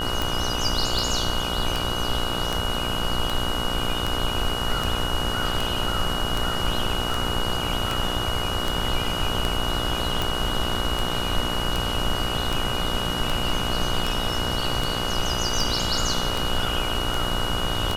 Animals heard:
American Crow, Chestnut-sided Warbler, Indigo Bunting, Red-eyed Vireo